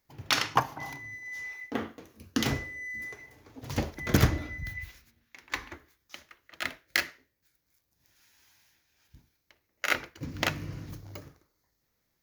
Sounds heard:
microwave, wardrobe drawer open close